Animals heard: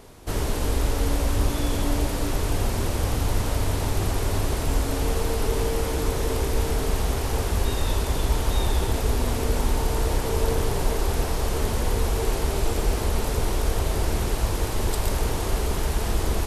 Blue Jay